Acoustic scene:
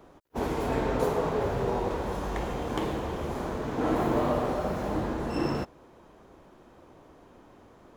subway station